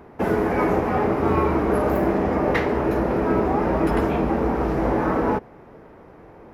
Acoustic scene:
crowded indoor